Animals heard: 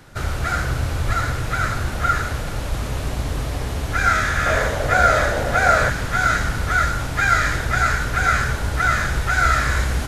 American Crow